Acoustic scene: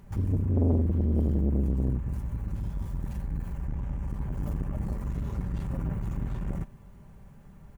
bus